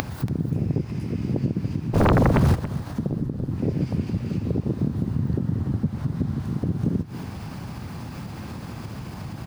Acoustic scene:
park